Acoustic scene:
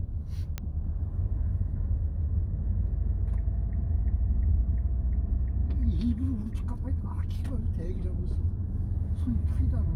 car